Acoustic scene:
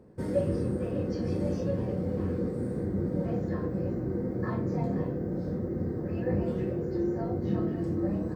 subway